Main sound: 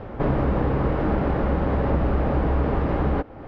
fan